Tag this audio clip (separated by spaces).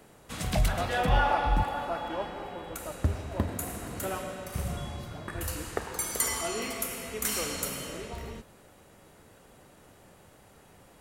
mix synth Collage